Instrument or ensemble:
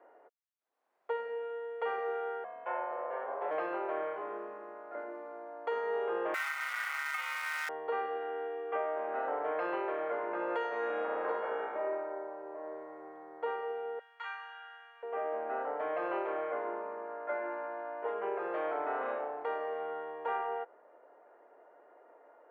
solo piano